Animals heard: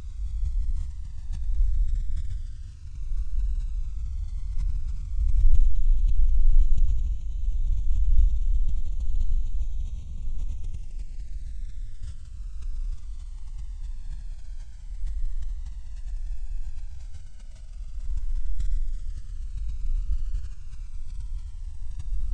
Hawaiian Petrel